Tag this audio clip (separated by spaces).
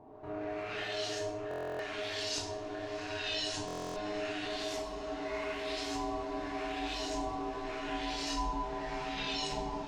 Alien Ambient Audio Background Creepy Dub Dubstep Effect Electronic Funny halloween Noise Sound Spooky Synth Weird